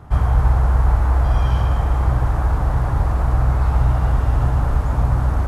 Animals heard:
Blue Jay